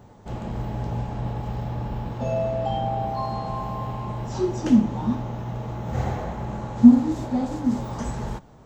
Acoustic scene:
elevator